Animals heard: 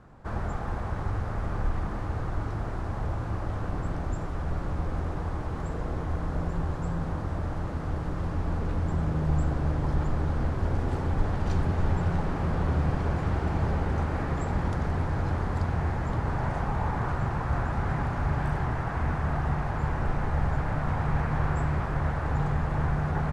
Black-capped Chickadee